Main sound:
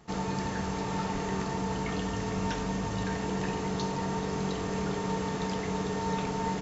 pump